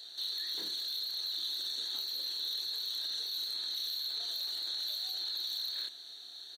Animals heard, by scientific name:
Cyclochila australasiae